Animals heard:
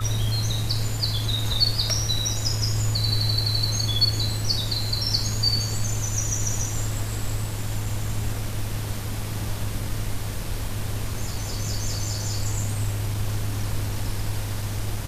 Blackburnian Warbler, Golden-crowned Kinglet, Winter Wren